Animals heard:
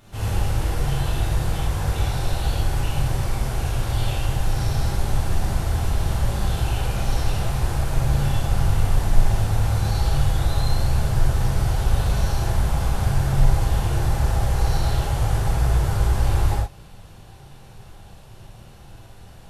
Eastern Wood-Pewee, Great Crested Flycatcher, Red-eyed Vireo